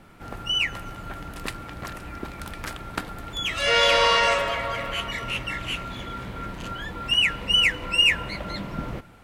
Recorded with Zoom H2N in 4CH Surround
Melbourne, Victoria, Australia
Suburban Train Passes
4CH, City, Surround, Train